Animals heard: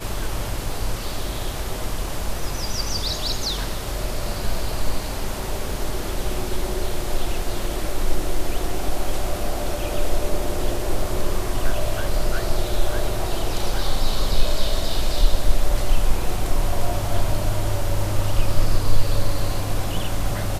Chestnut-sided Warbler, Mourning Warbler, Ovenbird, Pine Warbler, Red-eyed Vireo